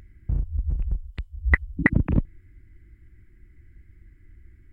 YP 120bpm Plague Beat A10
Add spice to your grooves with some dirty, rhythmic, data noise. 1 bar of 4 beats - recorded dry, for you to add your own delay and other effects.
No. 10 in a set of 12.
120-bpm, 120bpm, dance, digital, drum, loop, minimal, minimalist, noise, percs, rhythm, rhythmic, urban